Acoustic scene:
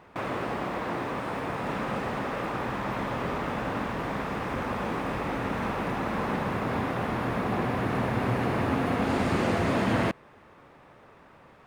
subway station